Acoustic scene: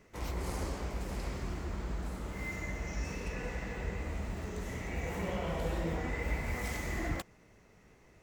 subway station